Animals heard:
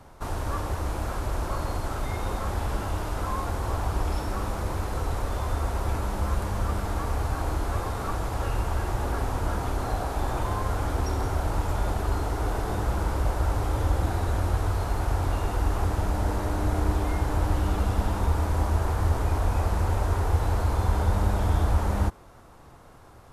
Canada Goose